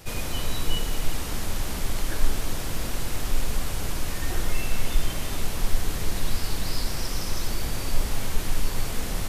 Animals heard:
Black-throated Green Warbler, Hermit Thrush, Northern Parula